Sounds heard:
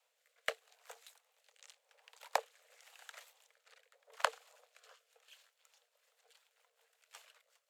wood